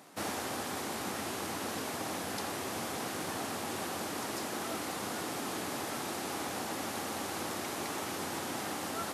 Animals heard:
Canada Goose